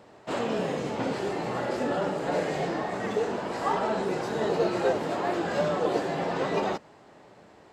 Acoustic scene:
restaurant